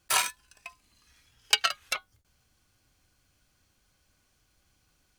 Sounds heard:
dishes and pots and pans, glass, domestic sounds and home sounds